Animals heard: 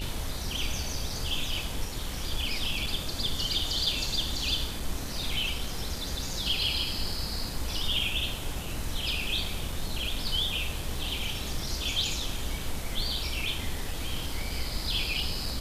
Chestnut-sided Warbler, Ovenbird, Pine Warbler, Red-eyed Vireo, Rose-breasted Grosbeak